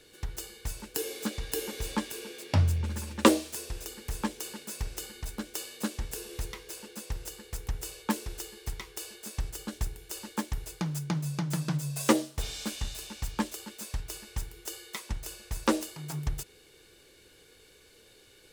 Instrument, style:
drum kit, afrocuban